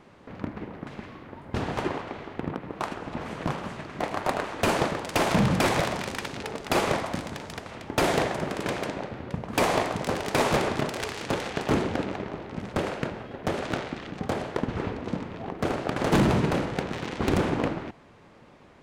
pirotecnia navidad1
one of my firsts catches with my h4n. 2011 Christmas above my house. Part II